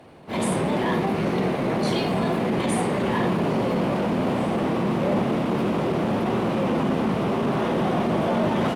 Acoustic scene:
subway